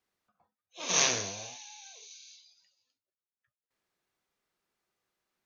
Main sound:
sniff